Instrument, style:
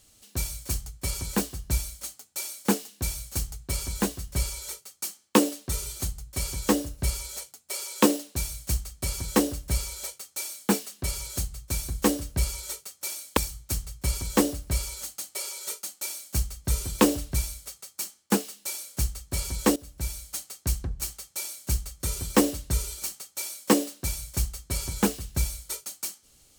drum kit, hiphop